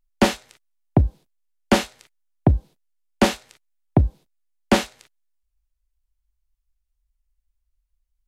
Very simple kick drum and snare 80bpm rock beat with a degraded vinyl sound.
Made with Loopmaster samples mixed in Ableton.